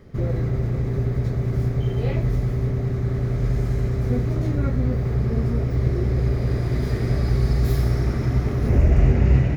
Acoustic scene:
bus